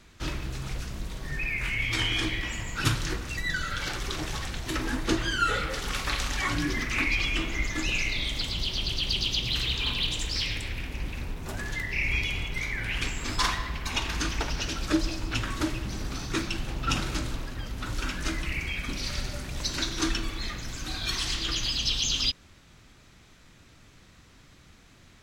Old Fashioned Waterpump
The sound of a cast iron waterpump being operated by our neighbour. Sennheiser MKH40 microphones, Shure FP-24 preamp into Edirol R-44 recorder.
pump, water, field-recording, waterpump